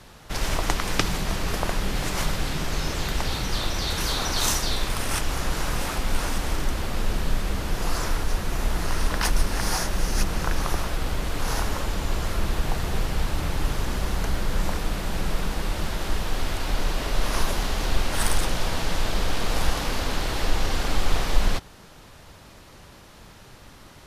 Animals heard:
American Redstart, Ovenbird